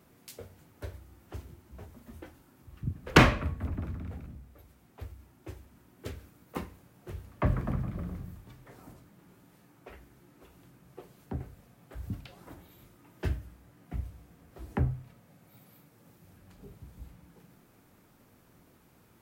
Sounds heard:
footsteps, wardrobe drawer open close